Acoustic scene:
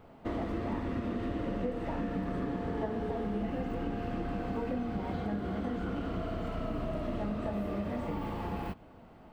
subway